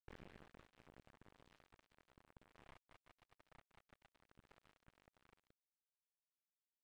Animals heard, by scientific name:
Aleeta curvicosta